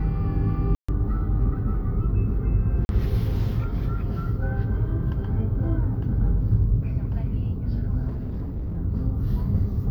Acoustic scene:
car